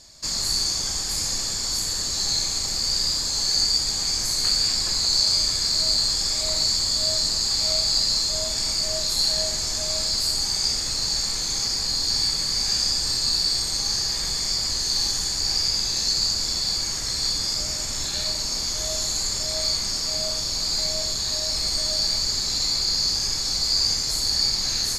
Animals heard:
Tawny-bellied Screech-Owl